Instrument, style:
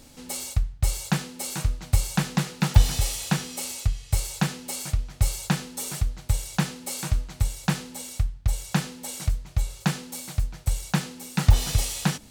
drum kit, jazz